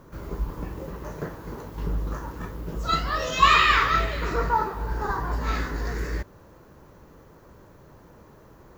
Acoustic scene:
residential area